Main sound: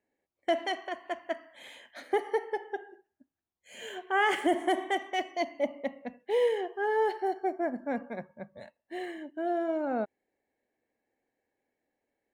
laughter